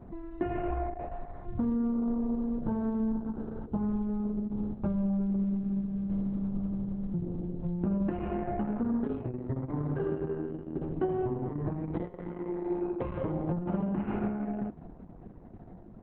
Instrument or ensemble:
solo piano